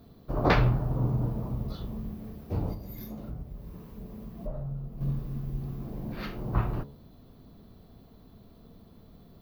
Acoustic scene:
elevator